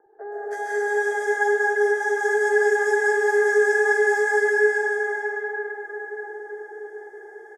The Erhu is a chinese string instrument with two strings. Used software: audacity